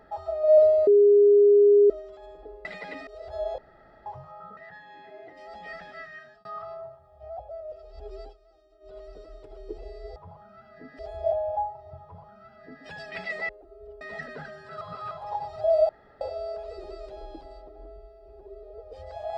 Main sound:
violin